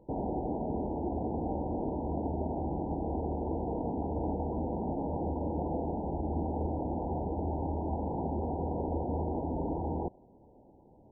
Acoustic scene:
subway